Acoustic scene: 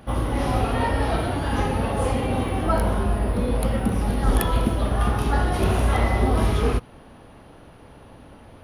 cafe